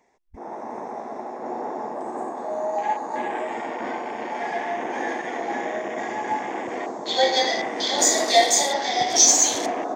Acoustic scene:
subway